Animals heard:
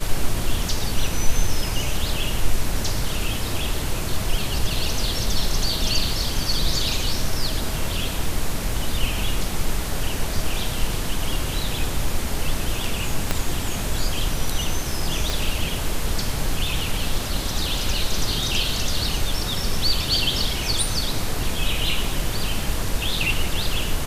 Black-and-white Warbler, Black-throated Green Warbler, Chestnut-sided Warbler, Eastern Chipmunk, Indigo Bunting, Ovenbird, Red-eyed Vireo